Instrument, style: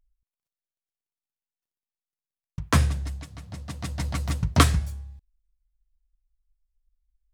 drum kit, funk